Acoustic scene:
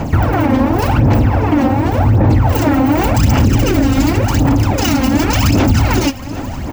bus